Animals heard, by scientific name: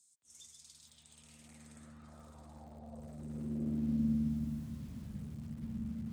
Platypedia minor